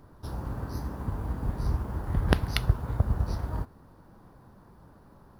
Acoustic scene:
park